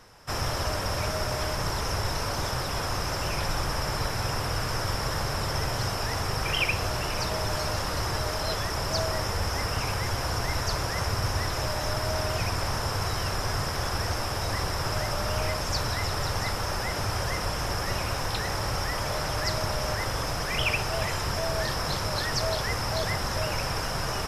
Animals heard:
Emerald-spotted Wood-Dove